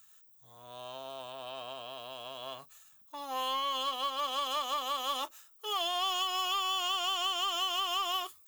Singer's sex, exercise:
male, long tones